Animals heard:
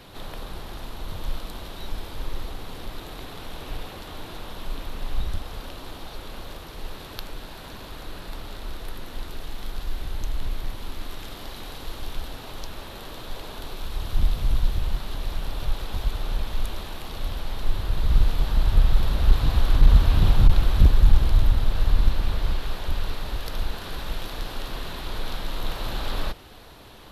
Hawaii Amakihi